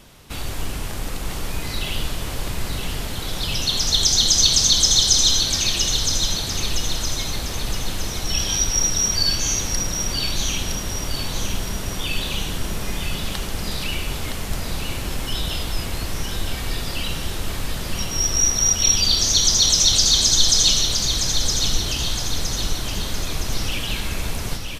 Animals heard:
Black-throated Green Warbler, Ovenbird, Red-eyed Vireo, Wood Thrush